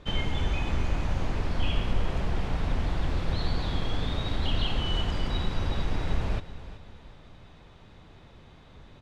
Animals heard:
Black-and-white Warbler, Eastern Wood pewee, Hermit Thrush, Ovenbird, Red-eyed Vireo